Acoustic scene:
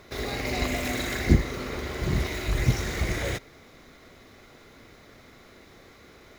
residential area